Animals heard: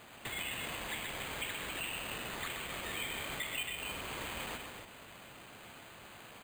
American Robin